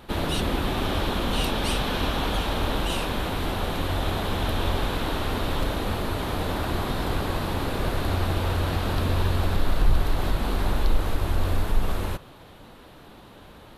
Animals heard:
Hawaii Amakihi